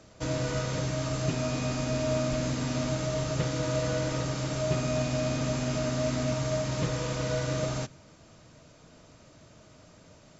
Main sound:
slide rail